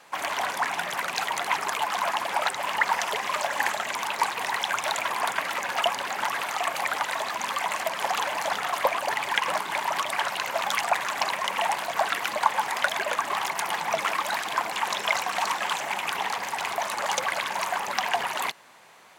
Noise of a water stream. Primo EM172 capsules into FEL Microphone Amplifier BMA2, PCM-M10 recorder. Recorded near Villareal de San Carlos (Caceres, Spain)
river, field-recording, creek, stream, water, flowing, nature, brook, babbling